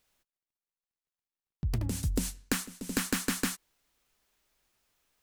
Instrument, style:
drum kit, funk